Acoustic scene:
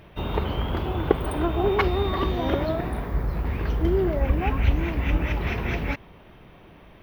residential area